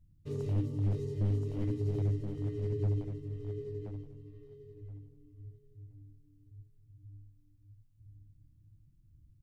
A large metal pot suspended on a rubber band. The pot is hit while spinning.
sound-design, spin, spinning, resonant, pot, metal, hit, sound, metallic, wah, pan